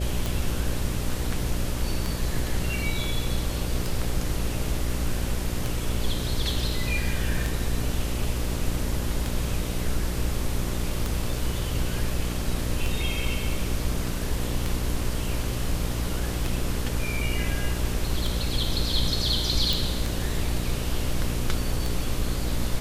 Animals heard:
Black-throated Green Warbler, Ovenbird, Red-eyed Vireo, Wood Thrush, Yellow-rumped Warbler